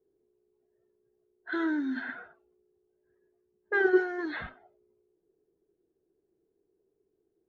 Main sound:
sigh